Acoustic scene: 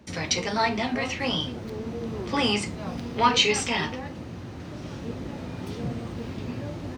subway